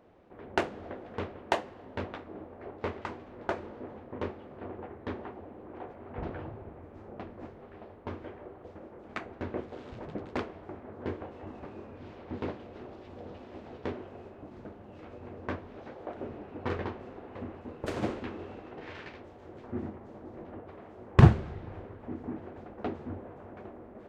New Year's Eve Fireworks 2013/2014
This soundscape was recorded at 00:04 on wednesday the first january 2014 at Lüneburg (Lower Saxony, Germany). There are strong reflections due to the urban recording position, especially the brick houses nearby. The weather conditions were as follows:
Temperature: about 4°C
Wind speed: about 3.3 m/s
Relative humidity: about 75%
Amount of precipitation: about 0.25 l/m^2
It was recorded with Zoom H6 and it's XY microphone and Sound Forge Pro was used for slight editing (No manipulation of the sound material like compression etc).
noise, cracker, ambiance, banger, bunger, atmosphere, boom, field-recording, lueneburg, new-years-eve, firecrackers, atmos, ambience, rocket, ambient, soundscape, germany, explosion, 2013, explosive, firework, rockets, fireworks, bang, new-year, noise-maker, firecracker